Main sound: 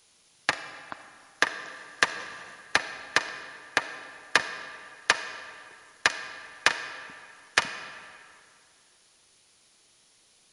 drip